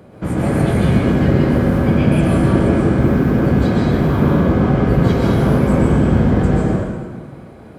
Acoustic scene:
subway